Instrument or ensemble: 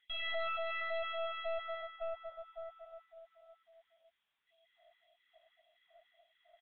harpsichord